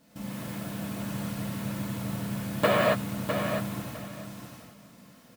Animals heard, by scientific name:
Poecilimon superbus